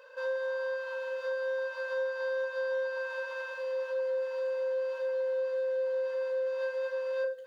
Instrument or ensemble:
baroque tenor recorder